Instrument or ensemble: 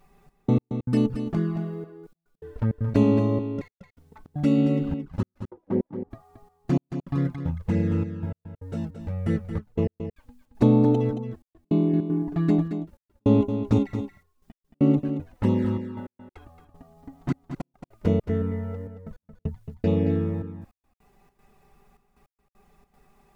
acoustic guitar